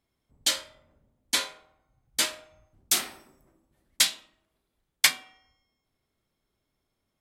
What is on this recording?
Metallic Hits Various
Impact, Boom, Smash, Tools, Plastic, Hit, Tool, Friction, Bang, Steel, Crash, Metal